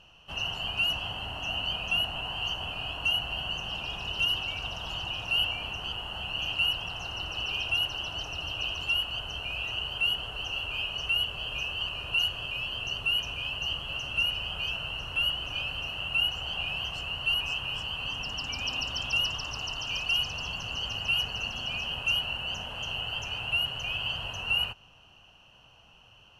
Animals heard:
American Robin, Swamp Sparrow, unidentified bird